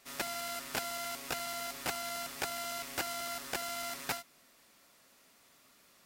CBC electromagnetic sound 1
This is a sound recorded with a handcrafted electromagnetic microphone. The machine recorded is used for computation tasks at CBC (UPF) for their experiments on brain cognition.
brain, electromagnetic, cognition, upf, noisy, experiment, machine, cbc